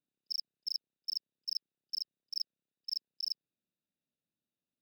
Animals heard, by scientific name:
Gryllus campestris